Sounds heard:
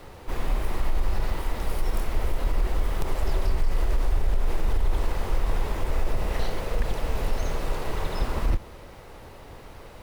bird vocalization and bird call and bird song, bird, wild animals, animal